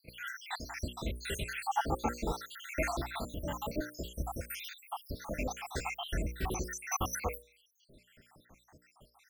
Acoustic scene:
restaurant